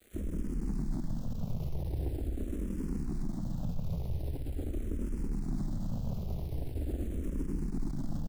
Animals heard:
Winter Wren